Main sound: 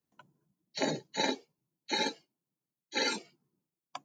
sniff